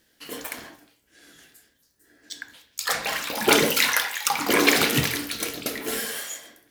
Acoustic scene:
restroom